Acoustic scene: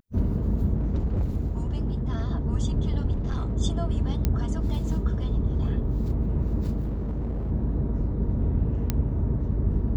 car